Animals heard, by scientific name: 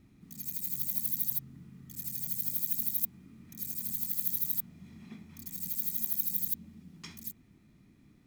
Parnassiana parnassica